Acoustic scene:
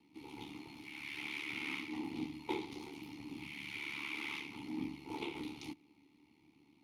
restroom